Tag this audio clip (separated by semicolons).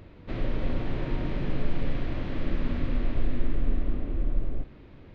drone; pad; soundscape; multisample; artificial; organ